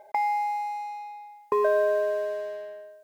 FM Elevator bell
THE Elevator bell of all bells
effect, bell, elevator